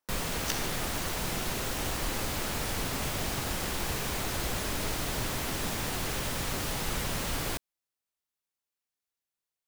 boosted flick clipper
A bit boosted flicking lighter sound
percussion, lighter, drum, industrial, hit, metal, field-recording, reverb, fire, foley, boost, house, percussive